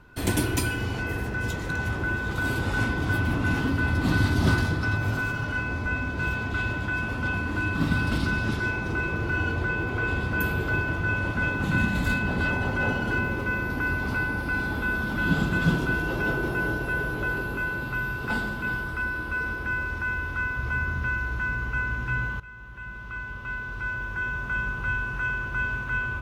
A freight train rolling past at a fairly high speed, with dinging warning bells from the RR crossing.